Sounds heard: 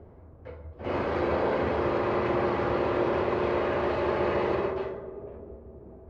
engine, drill, power tool, tools